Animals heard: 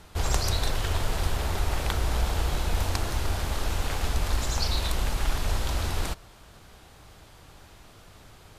Black-capped Chickadee